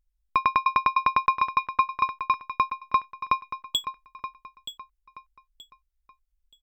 Countdown Beeps Remixed
Like a digital meter/counter slowing down, could be used for a game or points SFX etc
This sound is remixed from: youioo8
slowing, slow, down, points